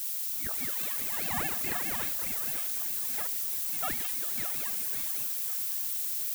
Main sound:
mosquito